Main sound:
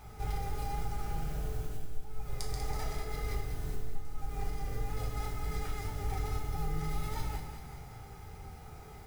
mosquito